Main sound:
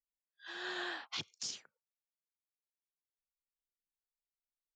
sneeze